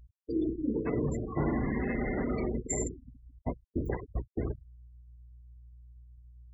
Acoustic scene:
elevator